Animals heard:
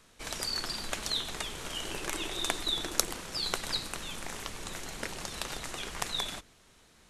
Apapane, Hawaii Amakihi